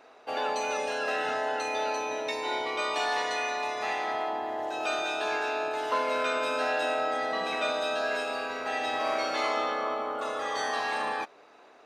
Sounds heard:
chime, bell